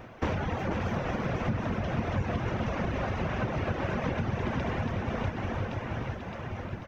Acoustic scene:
bus